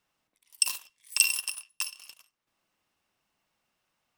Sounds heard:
coin (dropping), glass, domestic sounds and home sounds